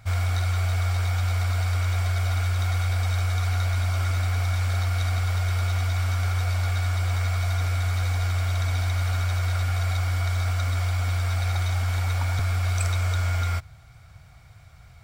WD Green EZRX - 5400rpm - Slow spinup - FDB
A Western Digital hard drive manufactured in 2012 close up; spin up, writing, spin down.
This drive has 4 platters.
(wd30ezrx)
motor, rattle, disk, drive, hard, hdd, machine